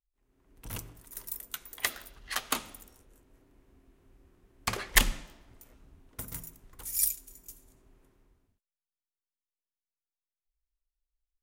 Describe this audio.
Keys in door, door opens and closes.